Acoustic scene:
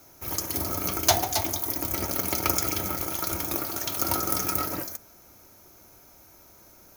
kitchen